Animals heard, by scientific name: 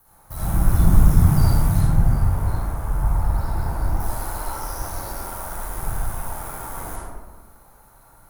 Ruspolia nitidula